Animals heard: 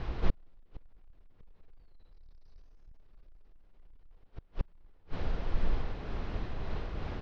Black-throated Blue Warbler